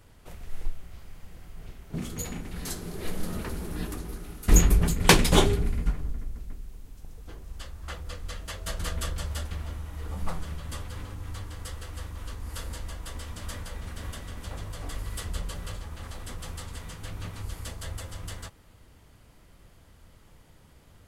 Going down from 5th to ground in an elevator.
Recorded with a Zoom H4N, edited with Audacity under Ubuntu Debian Gnu Linux.